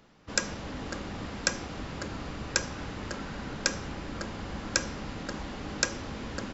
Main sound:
valve